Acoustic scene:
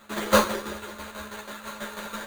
restroom